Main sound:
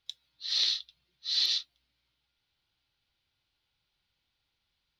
sniff